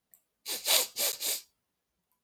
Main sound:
sniff